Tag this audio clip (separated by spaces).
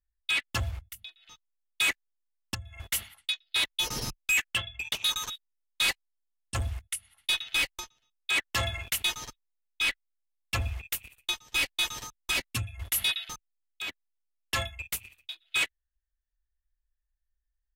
distorted loop percussion